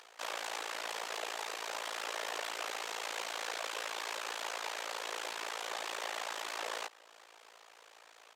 Rain, Thunder
Rain and Thunder
weather, storm, thunderstorm, Thunder